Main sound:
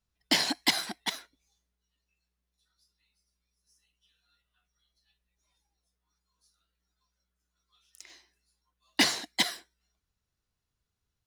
cough